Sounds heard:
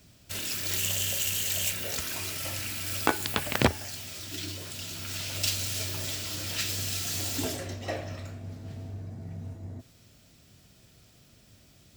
running water